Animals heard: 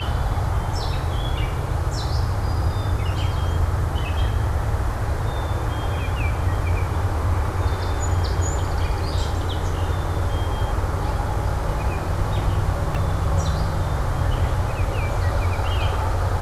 Baltimore Oriole, Black-capped Chickadee, Brown-headed Cowbird, Gray Catbird, Song Sparrow